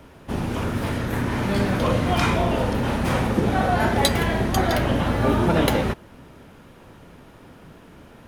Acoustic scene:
crowded indoor